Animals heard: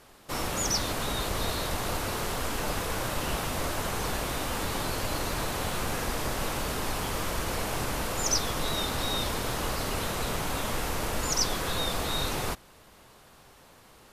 Mountain Chickadee, Yellow-rumped Warbler